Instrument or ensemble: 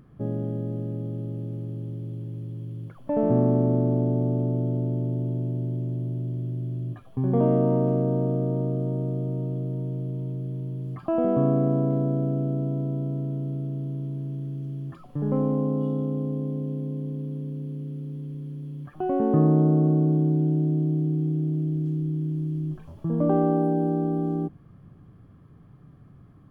electric guitar